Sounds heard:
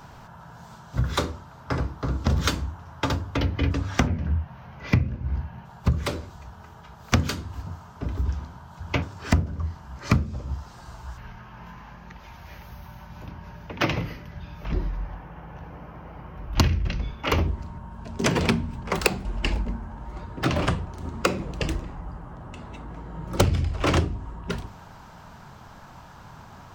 wardrobe drawer open close, window open close